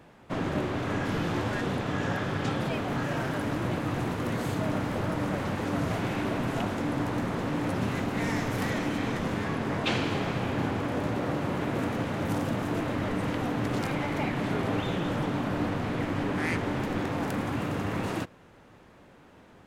Under the Eiffel tower in Paris : tourists and ducks recorded on DAT (Tascam DAP-1) with a Rode NT4 by G de Courtivron.